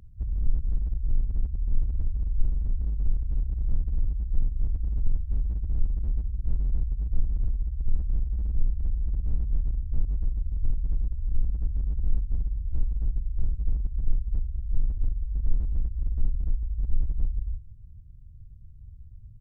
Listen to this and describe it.
Heart Beat (SM57)
Recorded my heartbeat using an SM57 held directly to my chest. Was getting back in tune with Pro Tools.